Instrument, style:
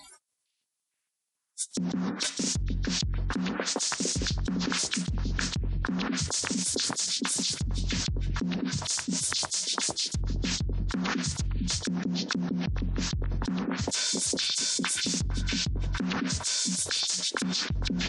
drum kit, funk